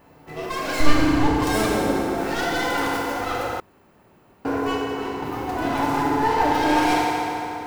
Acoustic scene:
residential area